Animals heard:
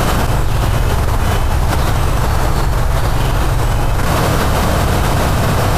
Cedar Waxwing, Red-breasted Nuthatch